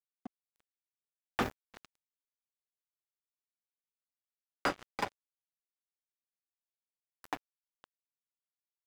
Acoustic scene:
kitchen